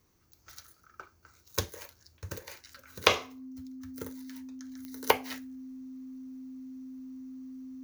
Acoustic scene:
kitchen